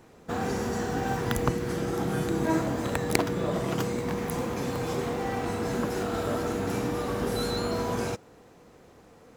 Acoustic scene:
cafe